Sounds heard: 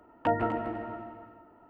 organ, keyboard (musical), musical instrument, music